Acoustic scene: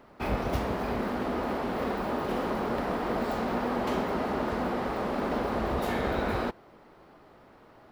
subway station